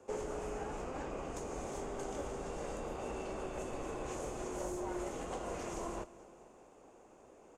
Tren Int. Train Gente Hablando Español
Espaol, Gente, Hablando, Int, Train, Tren